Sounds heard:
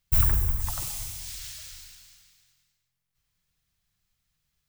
liquid